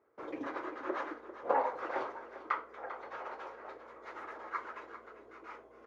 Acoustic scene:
kitchen